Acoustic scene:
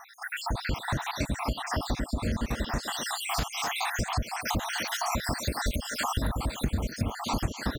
street